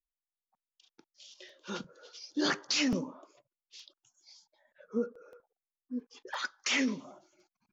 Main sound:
sneeze